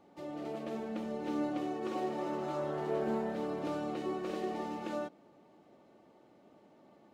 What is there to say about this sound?
simple-orchestra-fragment
Audacity, polyphonic, mono